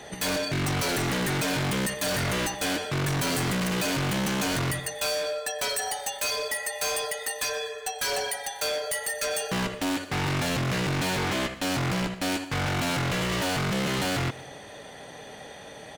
Gang of the black sprites
Stupid melodic loop (bass and percs).
3 parts :
1 - bass and percs
2 - bass
3 - percs
200bpm, dumb-loop, hardtek, loop, melodic-loop, stupid, techno-loop